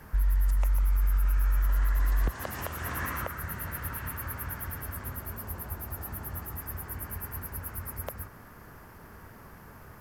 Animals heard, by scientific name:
Neoconocephalus ensiger